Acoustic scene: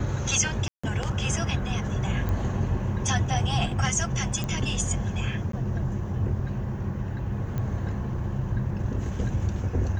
car